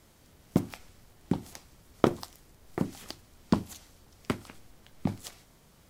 concrete 08a womanshoes walk
Walking on concrete: woman's shoes. Recorded with a ZOOM H2 in a basement of a house, normalized with Audacity.
steps, footsteps, concrete, walking, walk